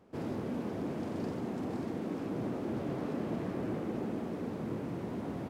ambience of a mexica navy ship traveling in the ocean at night